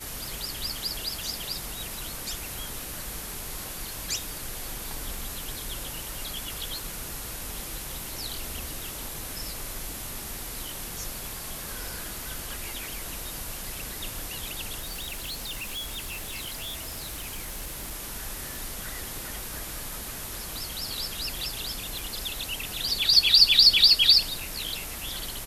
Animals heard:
Hawaii Amakihi, House Finch